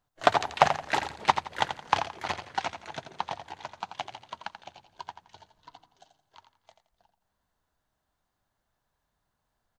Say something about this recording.
Horsewagon from 18th century